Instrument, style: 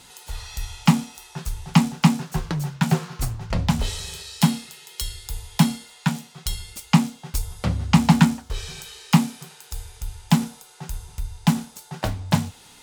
drum kit, neworleans